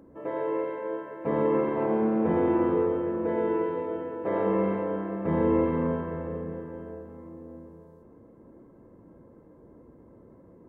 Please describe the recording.
lonely piano4 60bpm
jingle, ambience, trailer, soundscape, chord, movie, suspense, interlude, horror, piano, spooky, mood, background-sound, pad, scary, radio, instrument, instrumental, background, music, loop, atmosphere, drama, dark, ambient, film, cinematic, dramatic